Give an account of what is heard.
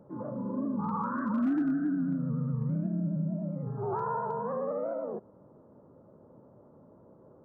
This sample is part of the "Space Machine" sample pack. 2 minutes of pure ambient deep space atmosphere. Pure weirdness from very low till high.